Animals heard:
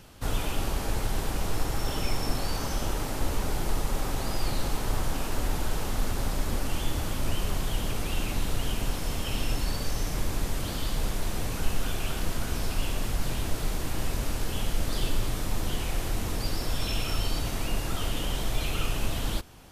American Crow, Black-throated Green Warbler, Eastern Wood pewee, Red-eyed Vireo, Scarlet Tanager